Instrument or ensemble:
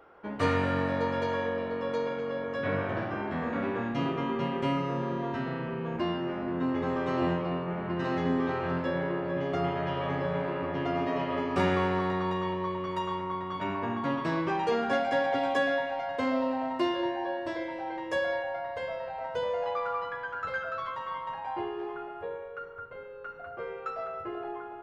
solo piano